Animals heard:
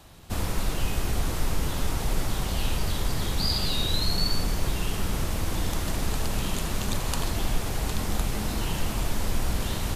Eastern Wood pewee, Ovenbird, Red-eyed Vireo